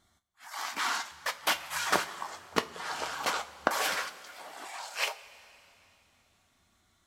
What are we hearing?
189230 starvolt shuffling-3-front (EDITED LOUD VERSION)
shuffling, foot-scrapes, concrete-scrapes, shoe-scuffs